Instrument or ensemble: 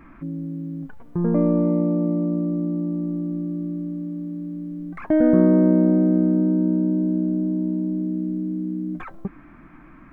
electric guitar